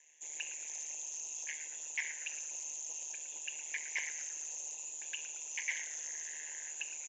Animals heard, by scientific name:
Leptodactylus podicipinus, Pithecopus azureus